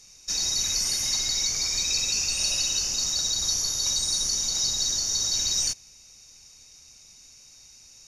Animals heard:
Buff-breasted Wren, Gray-fronted Dove, Paradise Tanager, Striped Woodcreeper, unidentified bird